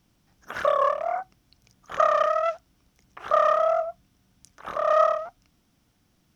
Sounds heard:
animal